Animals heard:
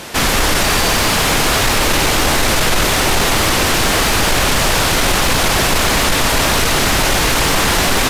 Black-throated Green Warbler